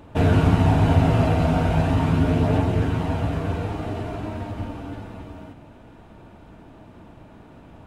Plane Drone
The drone of a plane above. Generated from the startup fans of a desktop computer.
Modifications to the original sound include phaser, reverb, and a low-end boosted EQ.
generated, plane, drone